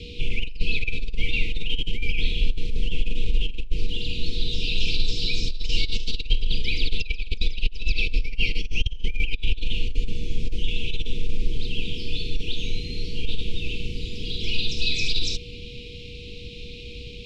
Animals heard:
Black-and-white Warbler, Black-throated Blue Warbler, Eastern Wood pewee, Ovenbird, Red-eyed Vireo, Rose-breasted Grosbeak